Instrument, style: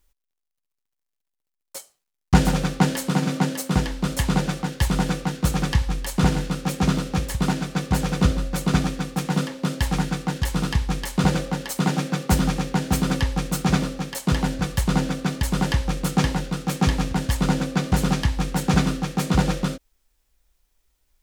drum kit, latin